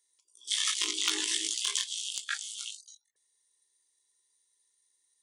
I have crumple a paper in front of the microphone.
After, I have changed the height, and the sound look like a martian's voice.